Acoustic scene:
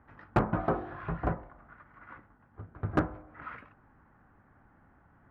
kitchen